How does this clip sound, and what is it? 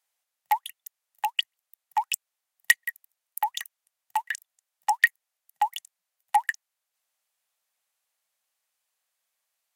Drips rapid
Drops of water falling at a somewhat rapid rate into a 2-cup glass measuring container with some water accumulated in it. Some background noise remains but has been reduce to a low level -- just add your own filtering and ambience or reverb. Seamless loop.
drip, dripping, drop, faucet, kitchen, loop, plop, splash, water